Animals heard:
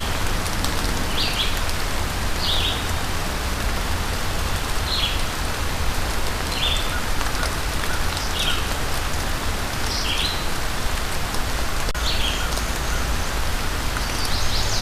American Crow, Black-and-white Warbler, Chestnut-sided Warbler, Red-eyed Vireo